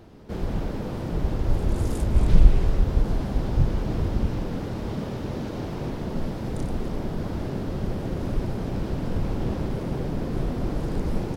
Recording on a top of the cliff in Pembokshire. Sound of wind and sea far below.